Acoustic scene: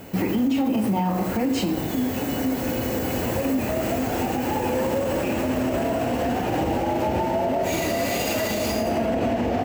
subway station